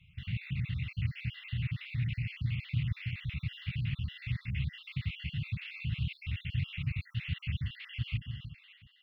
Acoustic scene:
subway